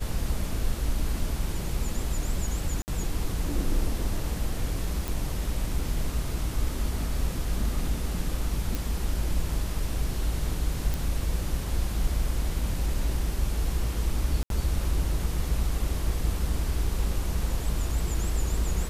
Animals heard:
Black-and-white Warbler, Black-throated Green Warbler